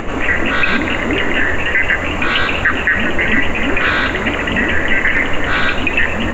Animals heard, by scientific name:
Boana bischoffi, Leptodactylus latrans, Scinax perereca, Sphaenorhynchus surdus